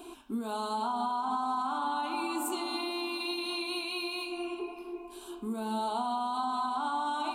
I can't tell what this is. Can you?
"rising" vocal arpeggio in a minor
A clip of me singing "rising" in an A minor arpeggio. This is part of a vocal track for a song of mine.
Recorded in Ardour with the UA4FX interface and the the t.bone sct 2000 mic.
Details (for those of you who want to use this in a mix):
The original song is in A minor, 6/4 time, 140 bpm and clip fits accordingly.
rising-vocal, arpeggio, rising, female-vocal, A-minor